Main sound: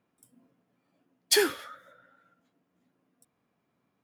sneeze